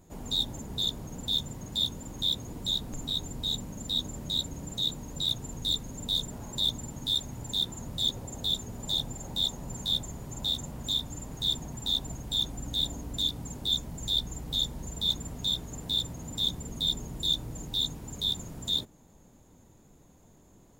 An evil insect scrapes his legs together as you scream in terror.